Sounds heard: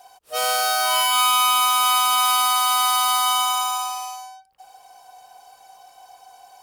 harmonica, musical instrument, music